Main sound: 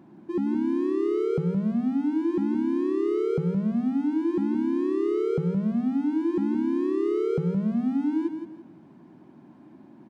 alarm